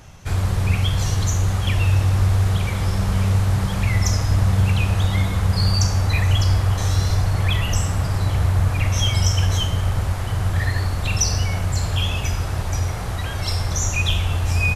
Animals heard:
Gray Catbird